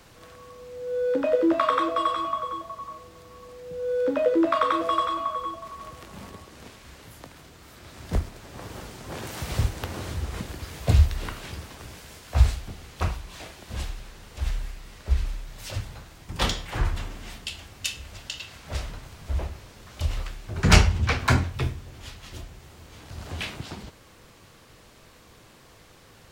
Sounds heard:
door open close, footsteps, phone ringing, window open close